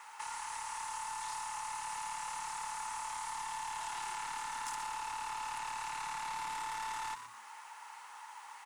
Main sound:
insect buzz